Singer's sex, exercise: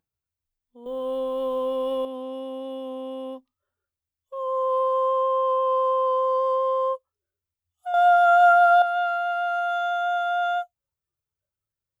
female, long tones